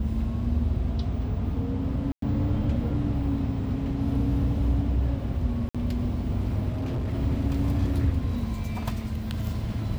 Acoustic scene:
bus